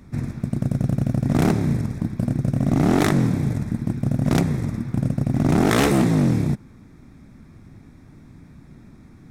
Ducati Monster 821 exhaust sound
Bike exhaust sample of Ducati's monster821 bike, Recorded using a Zoom R 16 and a Blue Encore 100 dynamic mic.